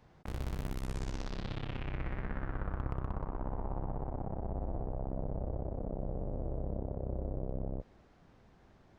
Mopho Dave Smith Instruments Basic Wave Sample - MOPHO C1